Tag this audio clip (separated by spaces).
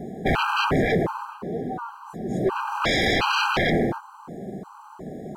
bells castle CZ Czech Panska prague